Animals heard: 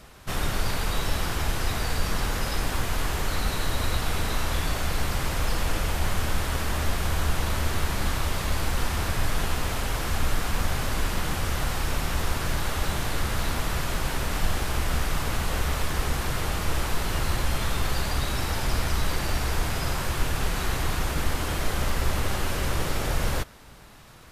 Winter Wren